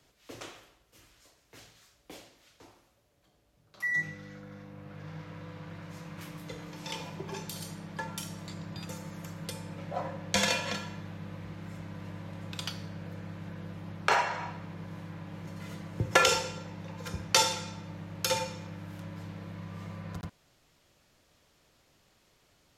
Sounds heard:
cutlery dishes, footsteps, microwave